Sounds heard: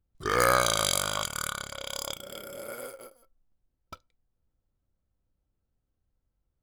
burping and eructation